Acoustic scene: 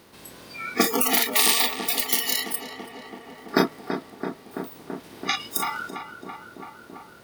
restaurant